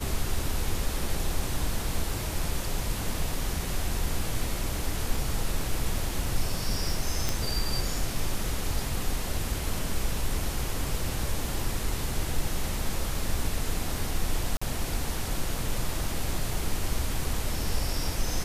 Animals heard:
Black-throated Green Warbler